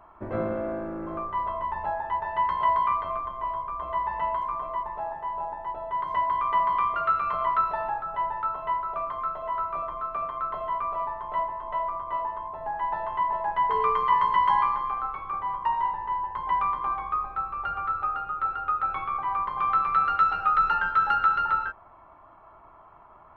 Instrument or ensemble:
solo piano